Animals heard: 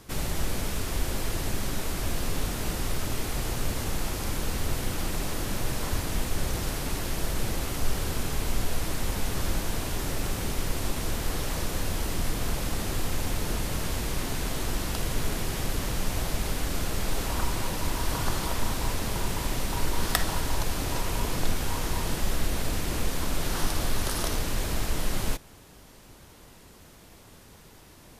Yellow-bellied Sapsucker